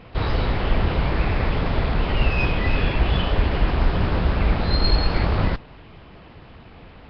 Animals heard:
Black-headed Grosbeak, Hermit Thrush